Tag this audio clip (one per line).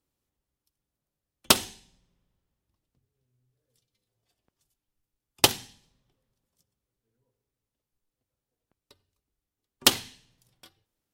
break
breaking-glass
indoor
window